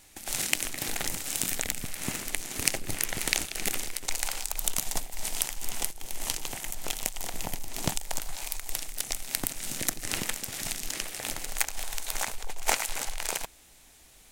Tea Bag. Recorded with Behringer C4 and Focusrite Scarlett 2i2.
tea, wrap, sound, crackle